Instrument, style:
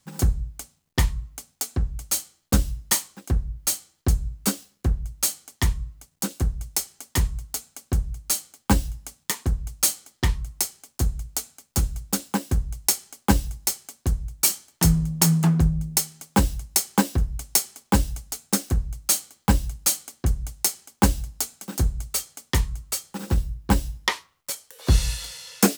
drum kit, reggae